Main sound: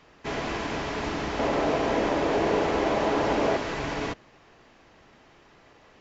fan